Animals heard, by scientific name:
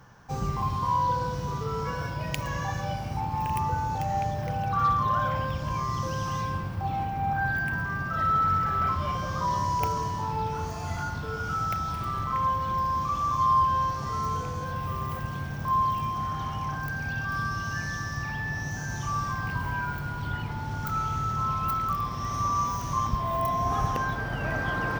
Magicicada cassini